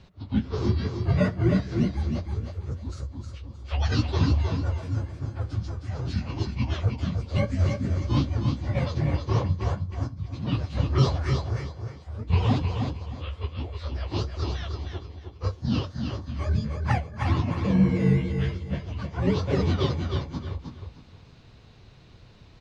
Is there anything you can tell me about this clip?
demonic french voice
slow, horror, science, sci-fi, demon, evil, fi, creepy, low, scif, gothic, fiction, scary, low-pitch, spooky, sci, eeri, haunted, corrupted, pitch, lo-fi, demonic